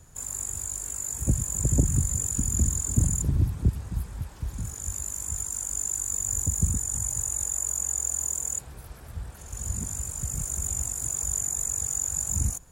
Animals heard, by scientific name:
Tettigonia cantans